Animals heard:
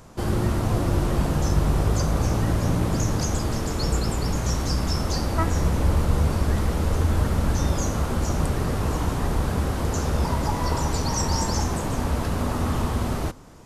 Rufous-capped Warbler